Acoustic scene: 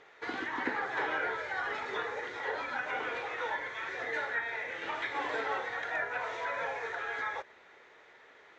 crowded indoor